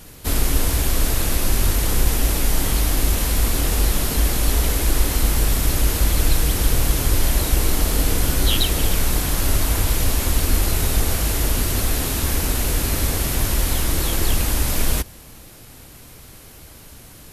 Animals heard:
Eurasian Skylark